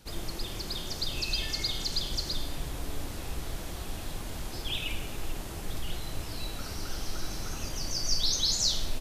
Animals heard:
American Crow, Black-throated Blue Warbler, Chestnut-sided Warbler, Ovenbird, Red-eyed Vireo, Wood Thrush